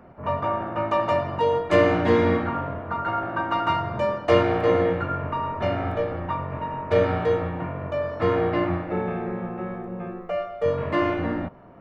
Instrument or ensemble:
solo piano